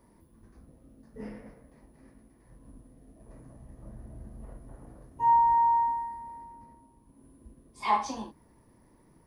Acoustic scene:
elevator